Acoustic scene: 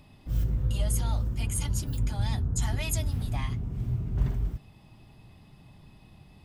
car